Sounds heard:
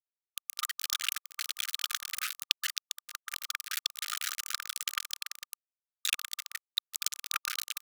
drip, trickle and dribble, bathtub (filling or washing), liquid, pour, domestic sounds and home sounds